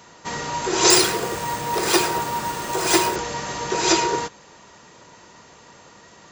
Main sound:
slide rail